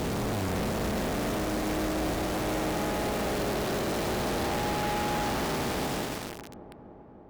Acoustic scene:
cafe